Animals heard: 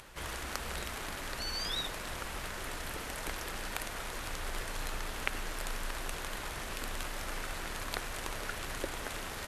Hawaii Amakihi